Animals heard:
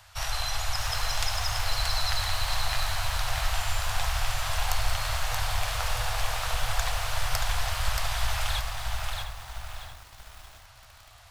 Black-throated Green Warbler, Brown Creeper, Ovenbird, Winter Wren